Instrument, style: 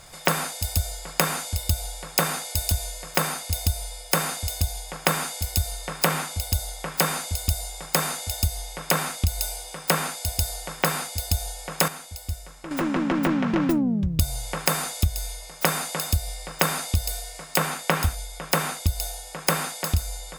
drum kit, rock